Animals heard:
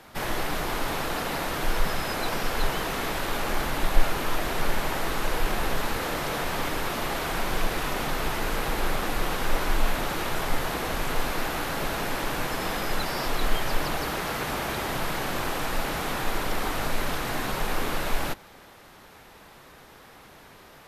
White-crowned Sparrow